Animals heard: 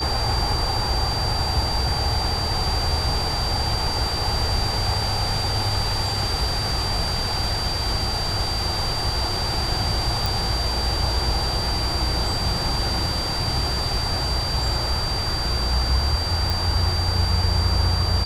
unidentified bird